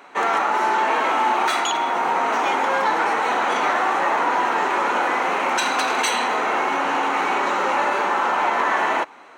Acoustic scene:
cafe